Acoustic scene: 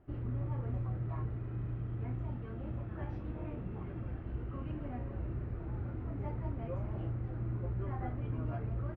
subway